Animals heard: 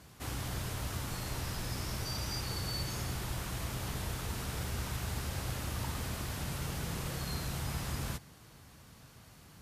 Black-throated Green Warbler, Hermit Thrush